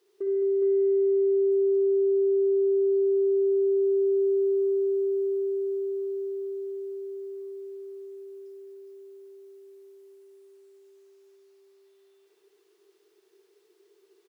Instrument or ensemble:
vibraphone